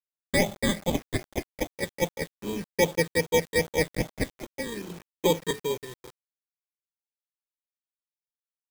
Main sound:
laughter